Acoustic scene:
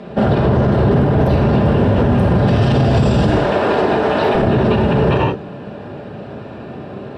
residential area